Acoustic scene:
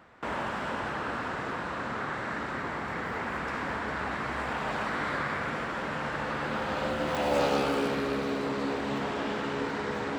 street